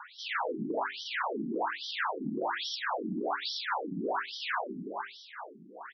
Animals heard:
Ovenbird, Red-eyed Vireo